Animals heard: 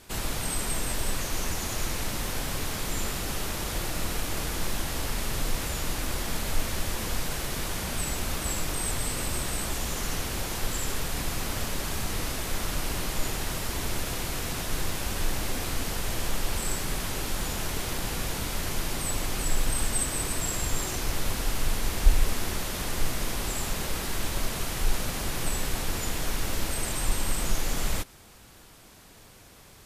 Golden-crowned Kinglet